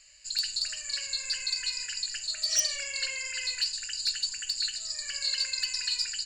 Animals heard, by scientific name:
Dendropsophus minutus, Dendropsophus nanus, Leptodactylus podicipinus, Physalaemus albonotatus